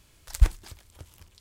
Some gruesome squelches, heavy impacts and random bits of foley that have been lying around.
blood, death, foley, gore, mayhem, splat, squelch